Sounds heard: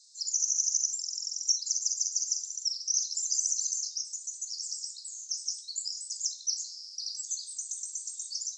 bird vocalization and bird call and bird song, bird, wild animals, animal